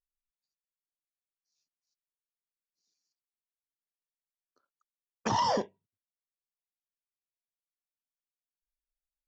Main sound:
cough